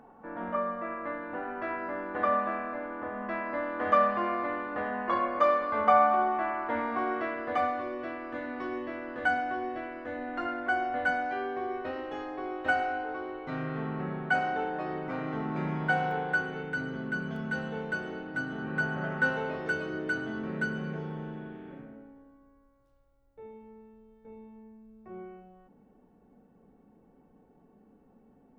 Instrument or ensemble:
solo piano